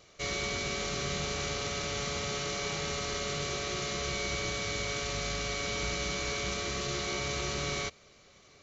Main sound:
pump